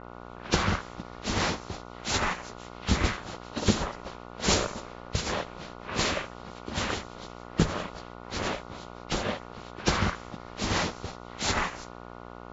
Foot steps in snow
footsteps, walking, snow, steps, Foot